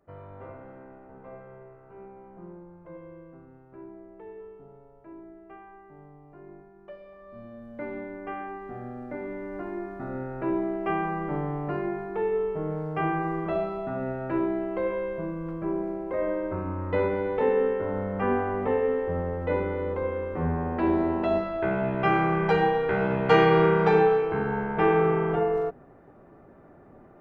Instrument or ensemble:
solo piano